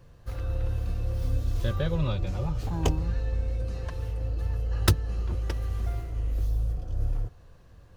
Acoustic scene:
car